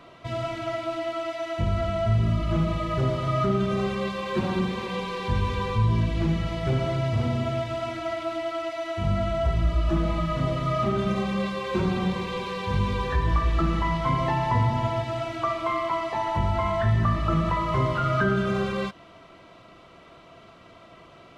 Mysterious Background Music Orchestra
Title: Mist Forest
Genre: Orchestra, Mysterious
Inspired by the Genshin Impact, this composition is best for a place that has an uneasy feeling or has a mysterious creature lurking by. This gives the listener or viewer insecurity.
atmosphere, background, music, mysterious, orchestra